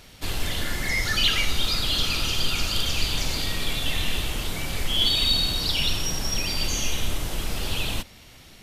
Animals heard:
Black-throated Green Warbler, Ovenbird, Red-eyed Vireo, Swainson's Thrush, Wood Thrush